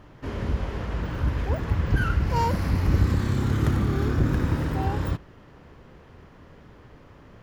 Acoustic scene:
street